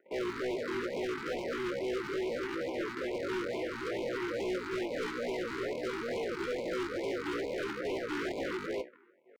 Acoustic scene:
elevator